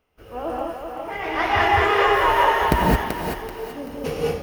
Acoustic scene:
crowded indoor